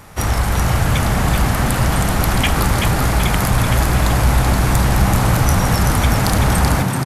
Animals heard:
Red-winged Blackbird